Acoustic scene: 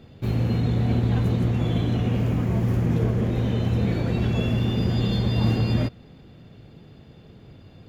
subway